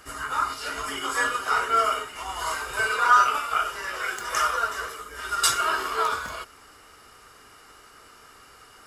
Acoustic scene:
crowded indoor